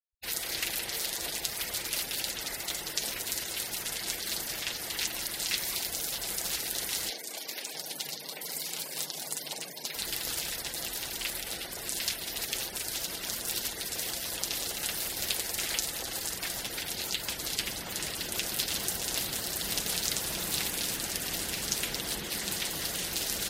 Rain and frogs 3
As the wind changes, frogs in the pond become quiet, then resume singing. The acoustics of the rain changes throughout the recording as the wind blows it in different directions.
california, field-recording, frogs, nature, night, rain, spring